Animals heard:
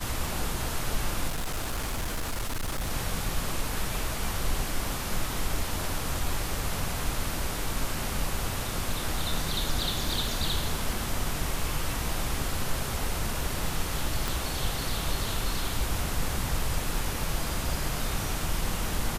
Black-throated Green Warbler, Ovenbird